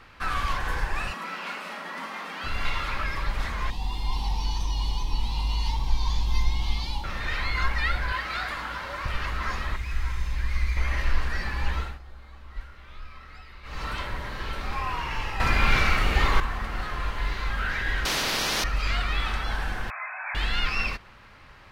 Kids in level 1 (cấp 1) school (year 1 to 5)
Kids play in school level 1 (cấp 1). Use Zoom 1 microphone. 2014.12.04 13:00
school, playground, children, kids, school-yard